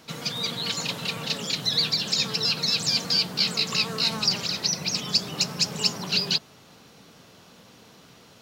20060425.channel.ambiance02
ambiance near a channel. Insects, frogs croaking and several species of birds. Sennheiser ME62 > iRiver H120 / ambiente en un canal de marisma, con insectos, ranas y diversos pajaros